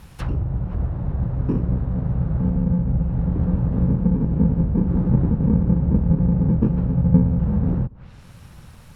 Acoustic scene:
restroom